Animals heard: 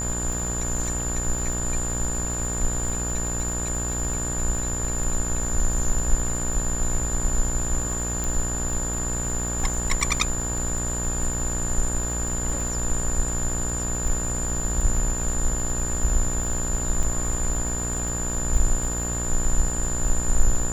Long-toed Lapwing